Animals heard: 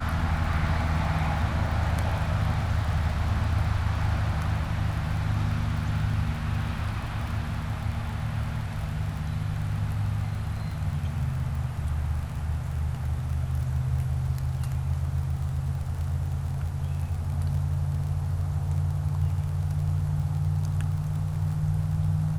American Robin, Blue Jay